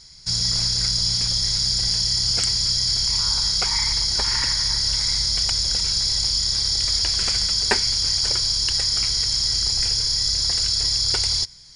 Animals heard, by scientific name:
Boana albopunctata